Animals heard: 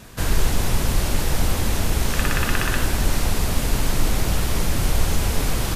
Downy Woodpecker